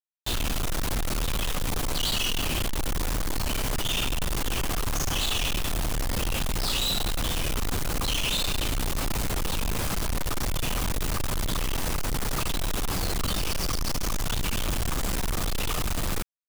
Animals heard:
Black-capped Chickadee, Black-throated Blue Warbler, Blackburnian Warbler, Red-eyed Vireo